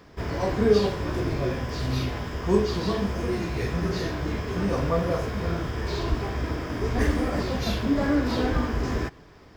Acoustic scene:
residential area